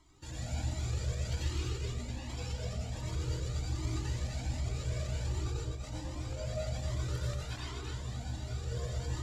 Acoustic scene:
cafe